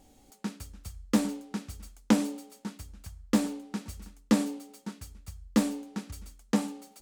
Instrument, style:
drum kit, latin